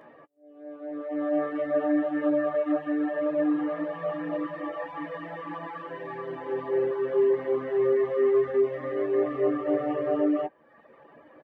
a little and very simple music that represents a event, achieve or discovery
achieve, discovery